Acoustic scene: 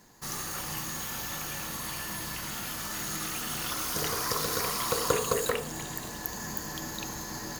restroom